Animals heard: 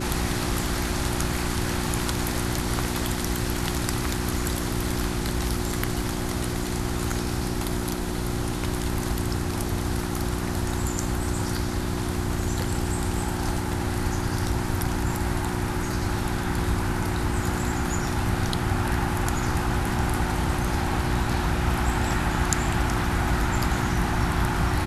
Black-capped Chickadee